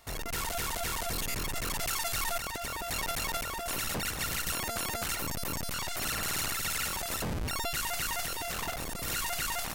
created by importing raw data into sony sound forge and then re-exporting as an audio file.
harsh, raw, glitches, clicks, data